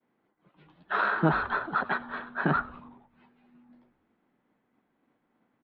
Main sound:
laughter